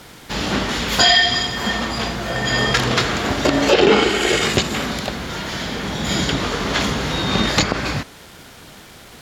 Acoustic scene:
restaurant